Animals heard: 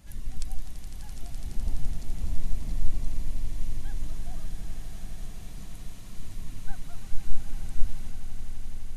Hawaiian Petrel